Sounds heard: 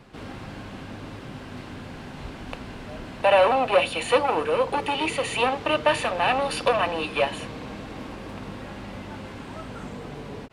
subway and metro and underground, rail transport, vehicle